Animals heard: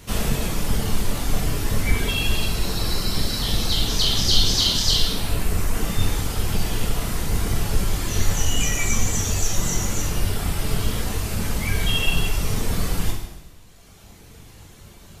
Black-and-white Warbler, Ovenbird, Pine Warbler, Wood Thrush